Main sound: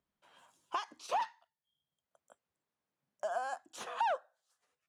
sneeze